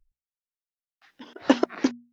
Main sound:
cough